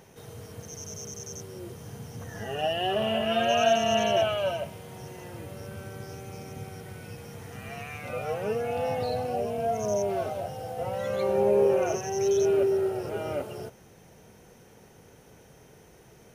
201009.dusk.ambiance.00
Mono ambiance take recorded at dusk in Doñana National Park, S Spain. Roaring of male Red-deer can be clearly heard, along with some insects and bird calls. Mic was a Sennheiser ME62 on a K6 system. The site is by a pond, so the noise of animals splashing and drinking can be heard every now and then.
donana, field-recording, insects, male, mediterranean, nature, red-deer, rutting, scrub, summer, voice